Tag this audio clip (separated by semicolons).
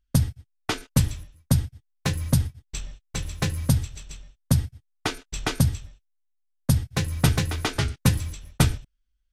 breaks; drum-and-bass